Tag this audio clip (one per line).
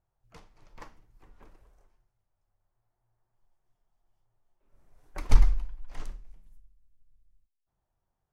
cellar
close
handle
open
roof-light
skylight
tilt
tip
window